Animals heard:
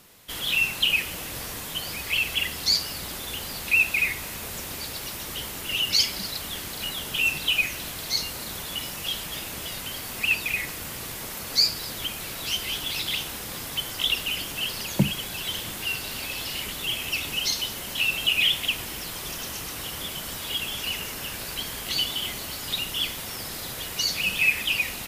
Common Bulbul